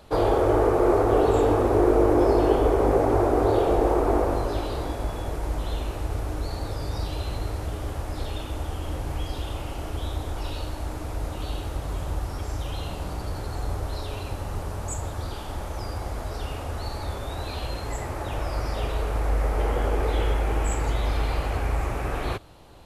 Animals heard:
Eastern Wood-Pewee, Red-eyed Vireo, unidentified bird